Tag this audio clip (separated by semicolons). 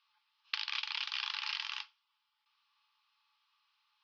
tube; popping; hollow; bendy; toy; snaps; bendable; pop; noise-maker